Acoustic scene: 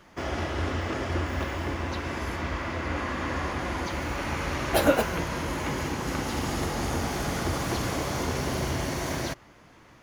street